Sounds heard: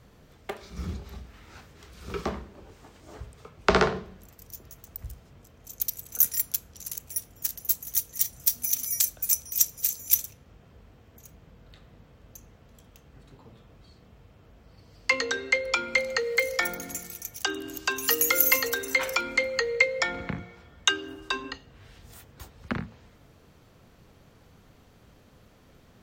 keychain, phone ringing